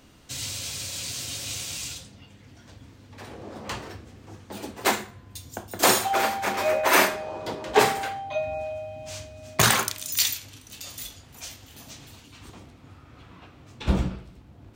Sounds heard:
bell ringing, cutlery dishes, door open close, footsteps, keychain, running water, wardrobe drawer open close